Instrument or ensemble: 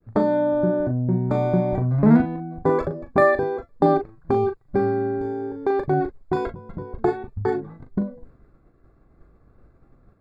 acoustic guitar